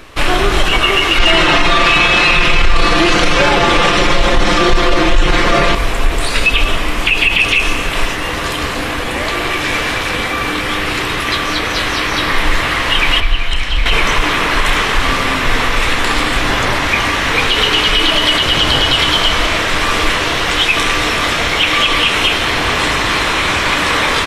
under bridge 300510
30.05.2010: 21.00. Under the Przemysl I bridge in the city of Poznan where I was watching overfilled the Warta river because of the main flood wave. The sound reverbed a little bit.
There are audible: dripping deafen by passing by cars.
bridge, drip, birds-singing, under-the-bridge, water, poland, flood, field-recording, church-bells, traffic-noise, cars, warta-river, dripping, poznan, people